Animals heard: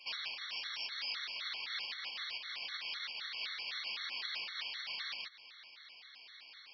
Black-throated Green Warbler